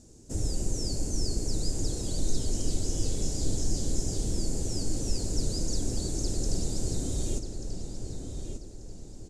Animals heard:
Louisiana Waterthrush, Ovenbird, Veery